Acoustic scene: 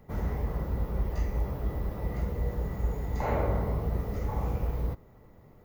elevator